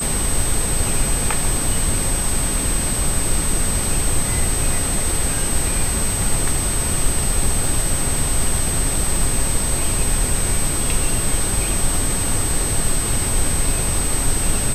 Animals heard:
Hermit Thrush